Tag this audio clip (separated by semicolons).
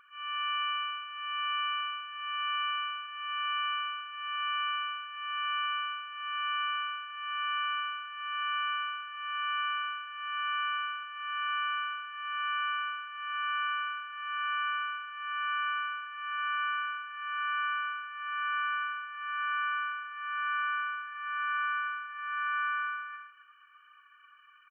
multisample; pad; synth; organ